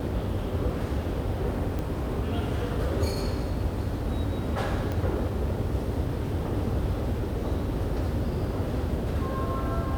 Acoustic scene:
subway station